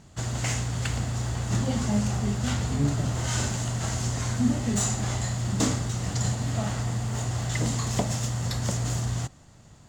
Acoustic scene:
restaurant